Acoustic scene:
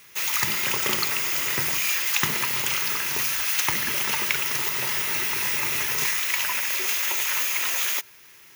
restroom